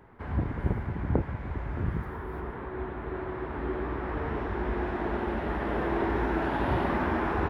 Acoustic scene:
street